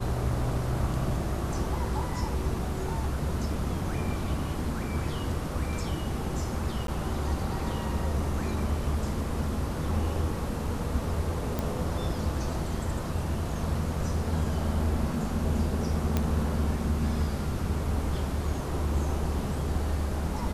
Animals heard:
Melodious Blackbird